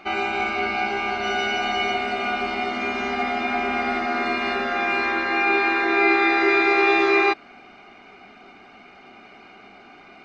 breath to sitar2
Just some examples of processed breaths form pack "whispers, breath, wind". Comb-filter patch in which a granular timestretched version of a breath is the 'noisy' exciter of the system (max/msp) resulting in a somewhat sitar-like sound.
As used in the composition "The Sigh"
composition, string, drone, breath, electronic-music, soundtrack, sitar, processed, air, atmospheric, tension, eery, suspense, high, comb-filter, electronic